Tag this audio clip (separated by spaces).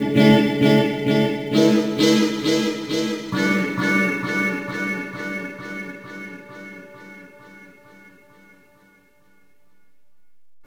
drone guitar vibrato delay phase ambient pitch echo shoegaze